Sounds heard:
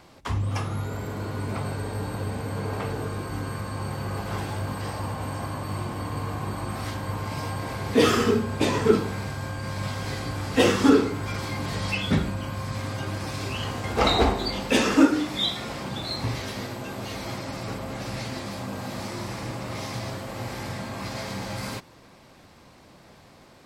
phone ringing, vacuum cleaner